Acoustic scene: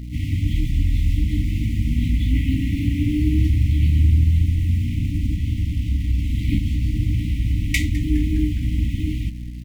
bus